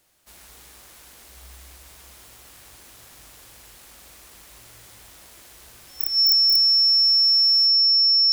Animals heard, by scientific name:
Barbitistes yersini